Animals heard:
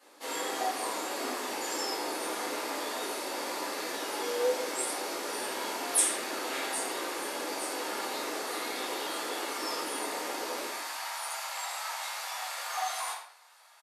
Russet-backed Oropendola, White-tipped Dove